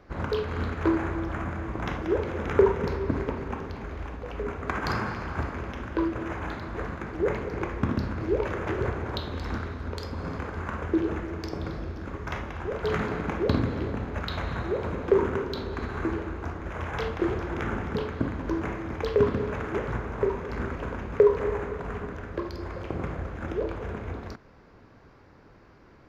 Atmosphere - Stonecave with water (Loop)
I´ve made this atmo with padshop pro. If you wanna use it for your work just notice me in the credits.
Check out my other stuff, maybe you will find something you like.
For individual sounddesign or foley for movies or games just hit me up.